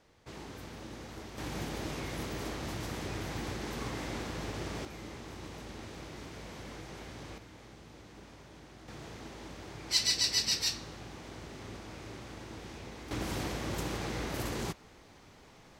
green jay02
Various calls from two Green Jays. Recorded with a Zoom H2.
aviary, bird, birds, exotic, field-recording, jay, tropical, zoo